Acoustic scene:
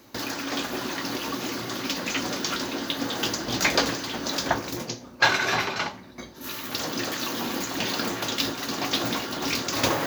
kitchen